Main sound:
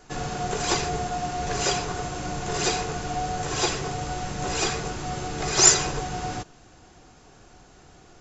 slide rail